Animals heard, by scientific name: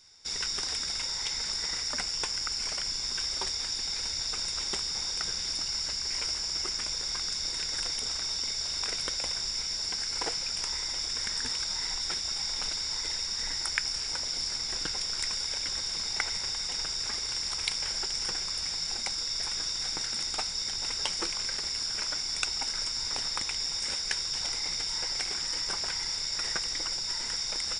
Boana albopunctata